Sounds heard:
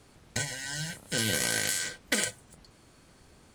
fart